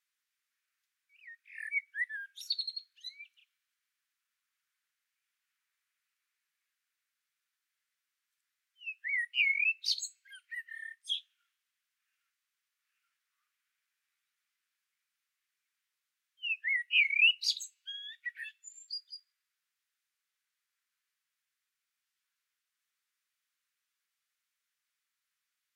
I heard a blackbird in our garden.
I sneaked in to get the sound recorder and microphone and
tried to get me close to the bird without scaring it off.
And here is the recording.
Eqipments used
Microphone 1 Sennheiser shotgun MKE 600 Rycote Classic-softie windscreen
birdsong, soundscape, chirp, birds, tweet, bushen, zoom, nature, blackbird, bird, field-recording, spring, chirps, garden, summar, whistling, birdfeed, bird-song, whistle